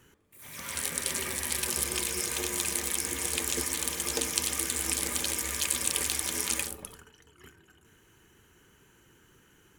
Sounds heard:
sink (filling or washing), water tap and faucet, domestic sounds and home sounds